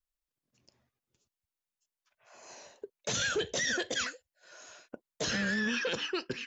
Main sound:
cough